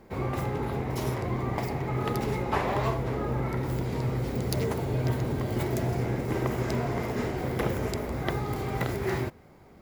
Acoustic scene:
crowded indoor